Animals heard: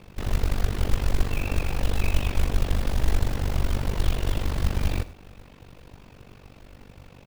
American Robin, Blue-headed Vireo, Ovenbird